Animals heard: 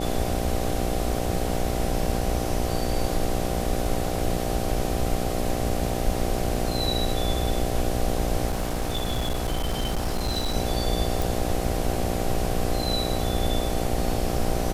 Black-capped Chickadee, Black-throated Green Warbler